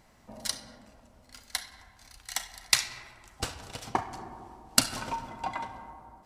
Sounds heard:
wood